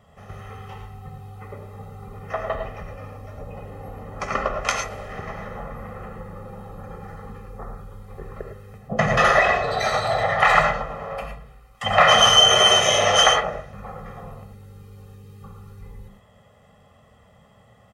old lift, which would need some oil...
ambient, house, lift